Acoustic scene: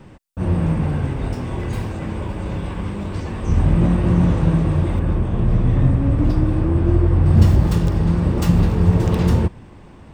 bus